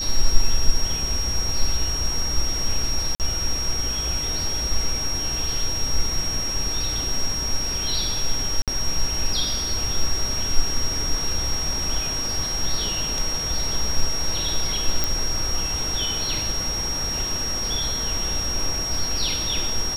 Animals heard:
Blue-headed Vireo, Red-eyed Vireo